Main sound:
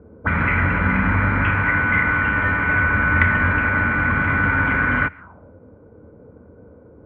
pump